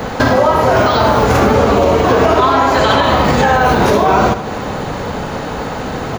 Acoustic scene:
crowded indoor